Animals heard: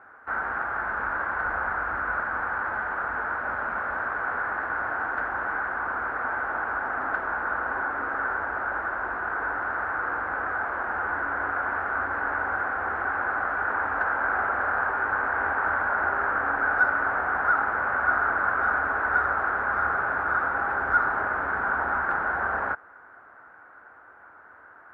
American Crow